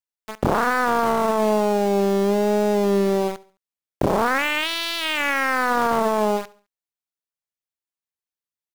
Synthesised Cat Vocals
Accidentally made using SynPlant.
Not to be taken seriously.
Maow.
Cat, Synth, Vocals